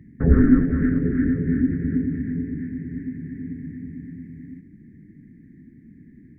there is a long tune what i made it with absynth synthesiser and i cut it to detached sounds